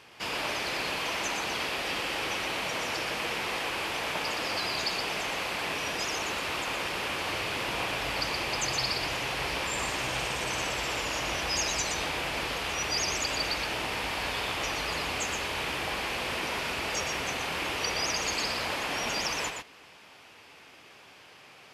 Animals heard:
Cabanis's Wren